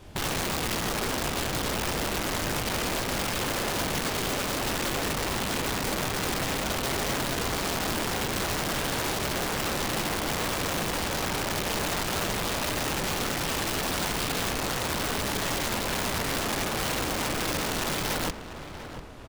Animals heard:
Pine Warbler